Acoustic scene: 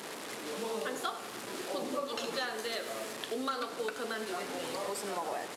restaurant